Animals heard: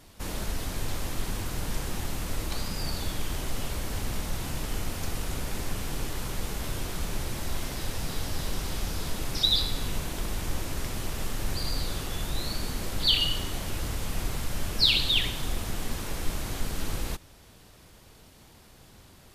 Blue-headed Vireo, Eastern Wood pewee, Ovenbird